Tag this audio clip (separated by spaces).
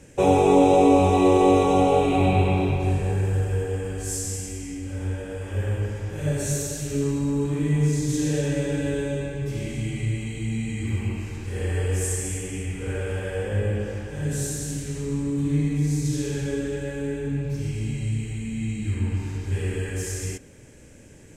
choir dark epic vocals